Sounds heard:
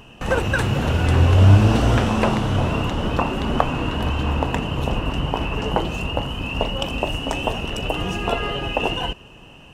engine